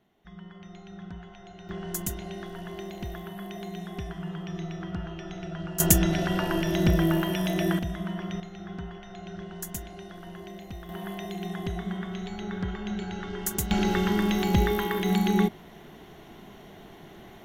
tension01 loop
A Simple loop to create anxiety.
ascending, anxiety